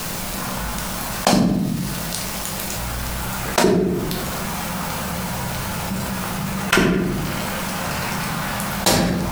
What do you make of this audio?
Knife/sword stab #2
A knife or sword being repeatedly stabbed into something...or someone.
knife, sword, stab, slash